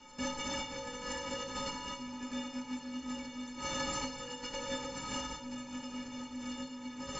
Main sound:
slide rail